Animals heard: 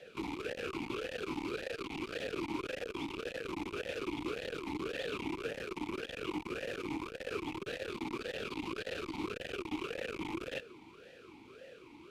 Black-throated Green Warbler, Ovenbird, Red-eyed Vireo